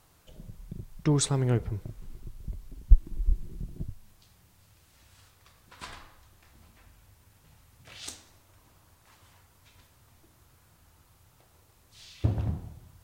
door slaming open
close, door, doors, open